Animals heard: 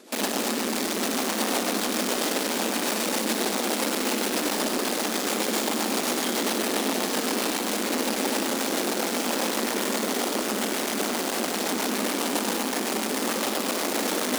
Song Sparrow